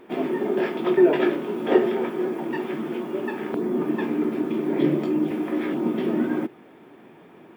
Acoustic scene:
park